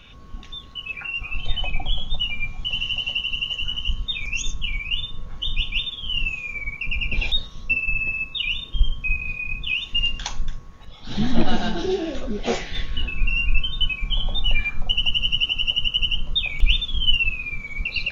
Sound from a little music box with a mechanical bird in a public exhibition.